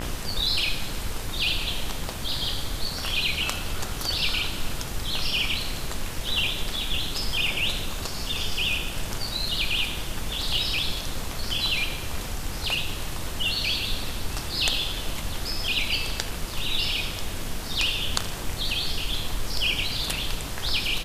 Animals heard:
Red-eyed Vireo